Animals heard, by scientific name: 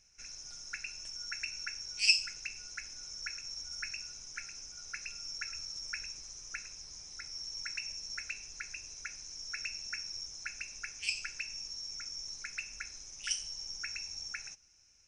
Dendropsophus minutus, Leptodactylus podicipinus